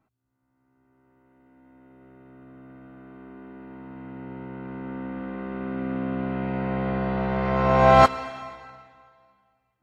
HH140 Reverse Piano
A sample of a piano playing a CMaj chord in Reverse.
Intro, Major, One, Shot, Snickerdoodle